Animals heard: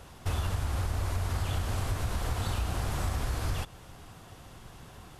Red-eyed Vireo